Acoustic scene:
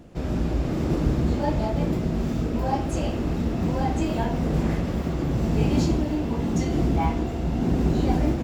subway